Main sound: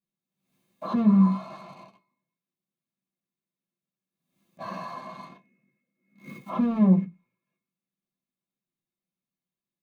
sigh